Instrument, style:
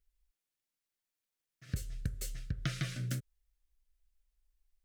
drum kit, funk